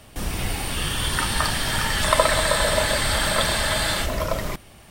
This sound is recorded by Philips GoGear Raga player.
There is recorded filling washbasin.
House, Splash, Washbashin, Water